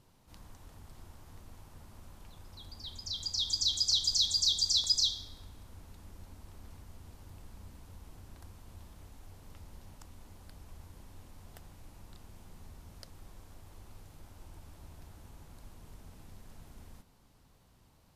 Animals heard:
Ovenbird